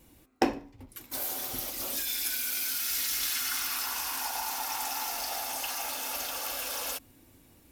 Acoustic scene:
kitchen